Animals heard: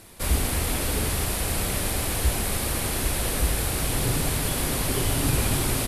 Scarlet Tanager